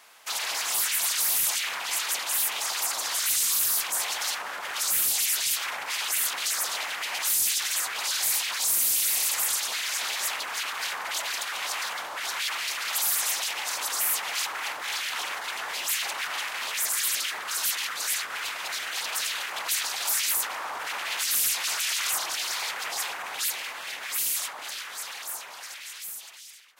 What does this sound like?
This sample is part of the “Wind” sample pack. Created using Reaktor from Native Instruments. Almost only higher frequencies. Very short and quick wind bursts. Could be a swarm of robotic insects.
ambient, drone, reaktor, soundscape, wind